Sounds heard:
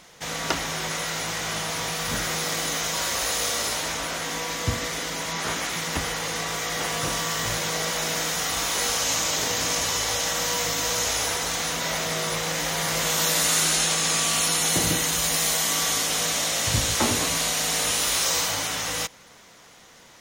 vacuum cleaner